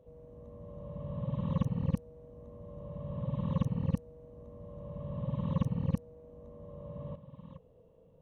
hitting the neck of the bass guitar with my hand (pitch manipulated)
I manipulated the original source sound using reverb(space designer), bounced it, imported to the logic again and reversed it.